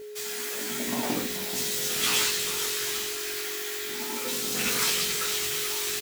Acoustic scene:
restroom